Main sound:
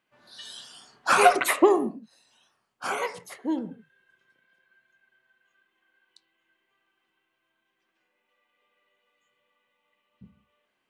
sneeze